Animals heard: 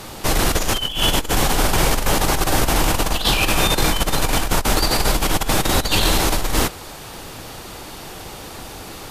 Eastern Wood pewee, Hermit Thrush, Red-eyed Vireo